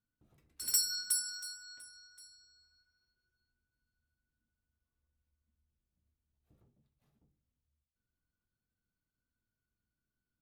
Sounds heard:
doorbell, door, domestic sounds and home sounds, alarm